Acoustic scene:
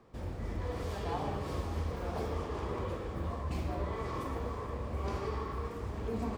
subway station